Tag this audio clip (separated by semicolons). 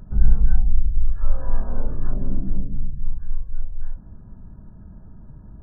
processed; lo-fi; digital; glitch; noise; electronic; experimental